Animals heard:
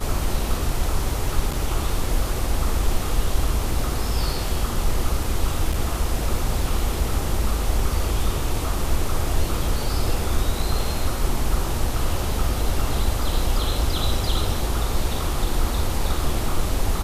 Eastern Wood pewee, Ovenbird, Unknown Mammal